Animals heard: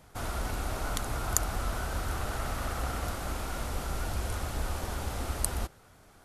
Canada Goose, Downy Woodpecker